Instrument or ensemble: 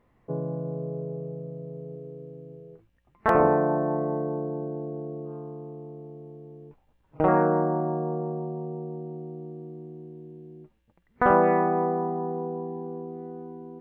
electric guitar